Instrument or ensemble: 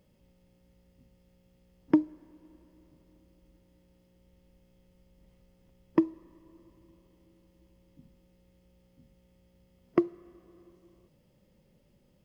electric guitar